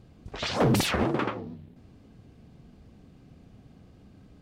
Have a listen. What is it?
Pitch-warped delay with brief squelchy slide.Taken from a live processing of a drum solo using the Boss DM-300 analog Delay Machine.